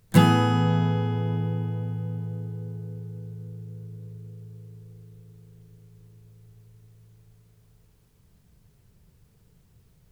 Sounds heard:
acoustic guitar, strum, guitar, plucked string instrument, musical instrument, music